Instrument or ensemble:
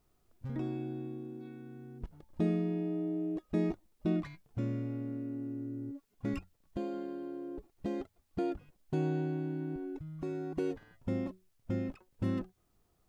acoustic guitar